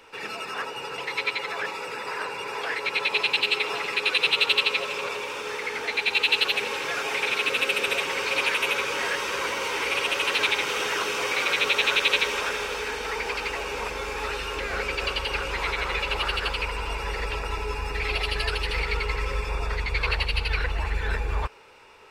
Screaming frogs (+background arrangement)
Original sound in the pack Ambiences. Added a dark and spectacular background music - 2 string instruments and aquaphone layers. Aquaphone's layers with gentle saturation. Frog's track with tape delay modulation effect. Evokes a quite scary scene.
Original sound recorded with Tascam DR 22WL, tripod, windscreen. Processed in DAW and with plugins.
pond, marsh, swamp, scary, frogs, atmosphere, field-recording, film, movie, croak, toads, frog, brno, music, theater, nature, ambience